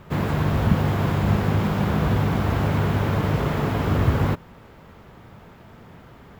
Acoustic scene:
residential area